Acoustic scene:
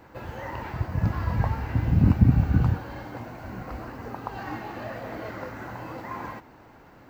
park